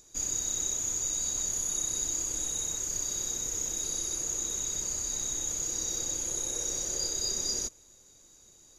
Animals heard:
unidentified bird